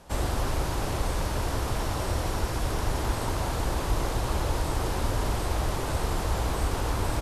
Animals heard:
Cedar Waxwing